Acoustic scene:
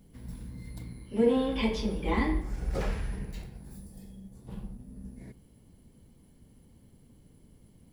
elevator